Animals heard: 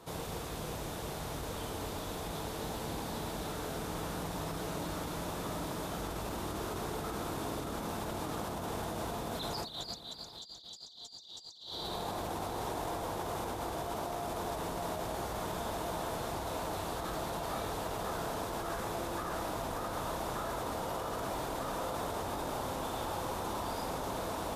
American Crow, Ovenbird